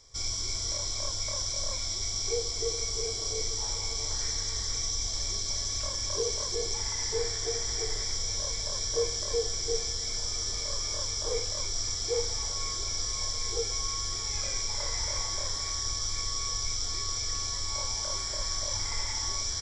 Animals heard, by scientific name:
Boana albopunctata, Boana lundii, Physalaemus marmoratus